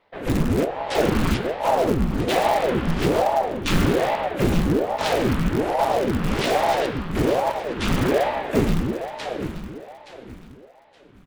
Flesh Factory Nightmare
Industrial sounding rhythmic thumping sfx.
thumping, mechanical, industrial, rythmic